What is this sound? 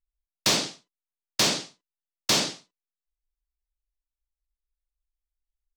Sub 37 Noise Snare
Making synth noises with the Sub 37